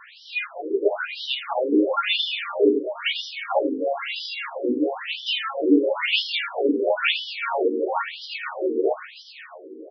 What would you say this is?
traditional bavarian folk music2
People sitting in the backyard of a bar in a small village in the center of the Eifel mountain region of western Germany, talking and listening to a two man band (brass tuba and akkordion) performing typical folkloric tunes of southern Germany and the Alps.Zoom H4n
pub, beer, band, openair, folkmusic, Switzerland, akkordion, Bavaria, fieldrecording, brass, Austria, bar